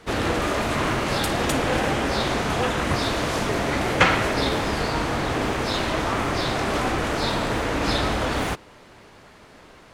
city square calm traffic wet quality and distant people in front of opera Marseille, France MS
calm, city, France, quality, square, traffic, wet